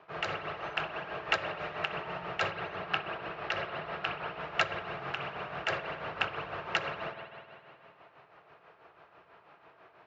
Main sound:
valve